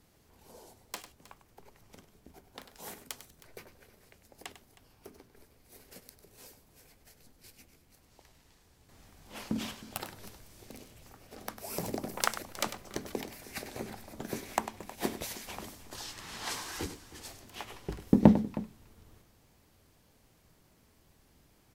wood 16d trekkingshoes onoff
Putting trekking boots on/off on a wooden floor. Recorded with a ZOOM H2 in a basement of a house: a large wooden table placed on a carpet over concrete. Normalized with Audacity.